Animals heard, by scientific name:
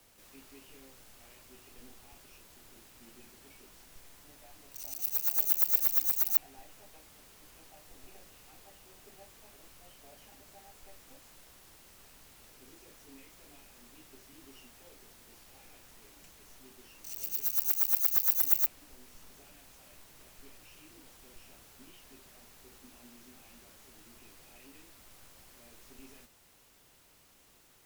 Parnassiana chelmos